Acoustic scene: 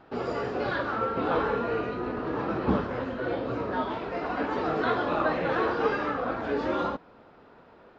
crowded indoor